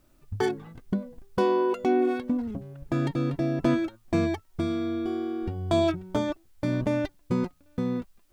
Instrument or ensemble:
acoustic guitar